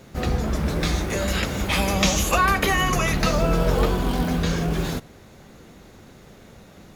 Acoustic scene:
street